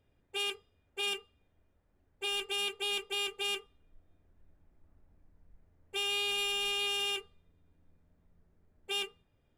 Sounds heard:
vehicle horn and car horn and honking, motor vehicle (road), car, vehicle, alarm